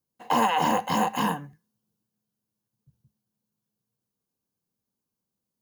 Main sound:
throat clearing